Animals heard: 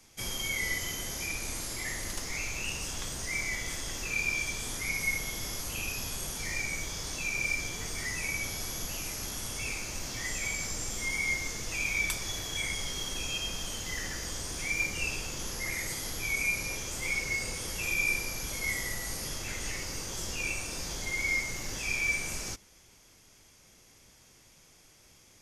Amazonian Grosbeak, Hauxwell's Thrush